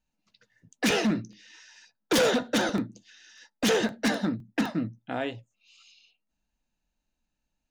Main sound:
cough